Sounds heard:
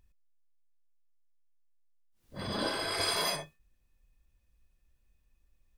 dishes and pots and pans, domestic sounds and home sounds